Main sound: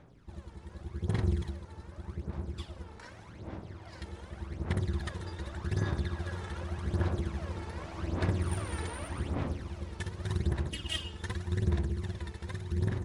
motorcycle